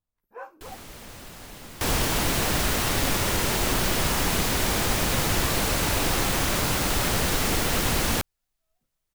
I was playing with my mixed-breed dog, Mia, the other day, and so recorded her doing things. Running around, barking, panting, etc.
Sorry for the handleing noise and other unwanted noises you might find throughout the recording; I didn't even plan to record but then I thought why not, so I was unprepared.
Have a wonderful day; sharing is caring ☺